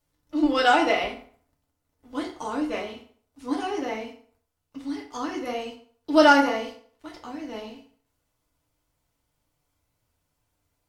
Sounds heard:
human voice